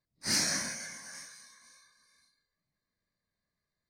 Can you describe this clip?
Alien Snake 1
The massive creature coils up as it hisses ferociously at the intergalactic hero. If this describes your sound needs you've found the perfect sound! Made by snapping the pull-tab on a soda can and paulstreching to perfection in Audacity.
I would Love to see what you make with this sound so please send me a link! Enjoy!
reptile, creature, fiction, scifi, futuristic, growl, space, snake, alien, sci-fi, science, damage, angry, hiss